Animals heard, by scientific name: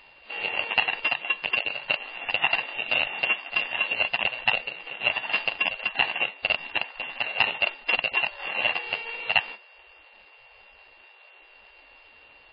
Boana raniceps, Dendropsophus minutus, Dendropsophus nanus, Phyllomedusa sauvagii, Physalaemus albonotatus, Pithecopus azureus